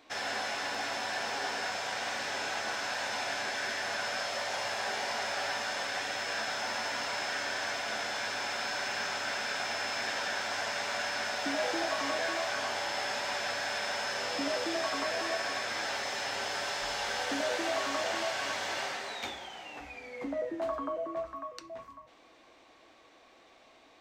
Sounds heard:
footsteps, phone ringing, vacuum cleaner